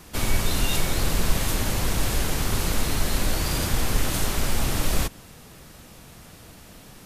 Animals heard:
Black-throated Blue Warbler, Hermit Thrush